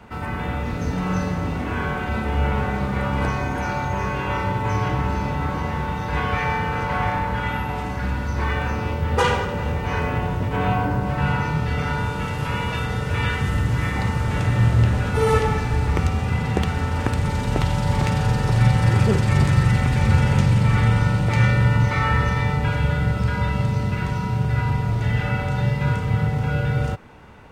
Malta, katu, kirkonkellot, kaupunki / Malta, church-bells in the city, cars in the street, horns, St. Augustin church
Kirkonkellot soivat vähän kauempana. Katuhälyä, autoja, auton torvia, vähän askeleita. Taustalla lintuja. St. Augustinin kirkko.
Paikka/Place: Valletta
Aika/Date: 10.04.1989